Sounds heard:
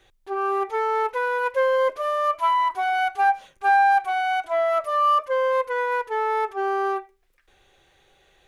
wind instrument and woodwind instrument, musical instrument, music